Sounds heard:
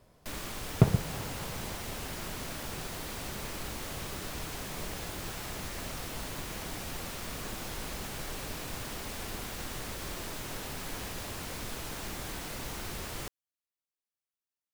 fireworks, explosion